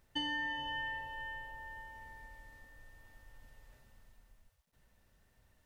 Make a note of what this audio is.
multisample pack of a collection piano toy from the 50's (MICHELSONNE)
piano, toy, michelsonne, collection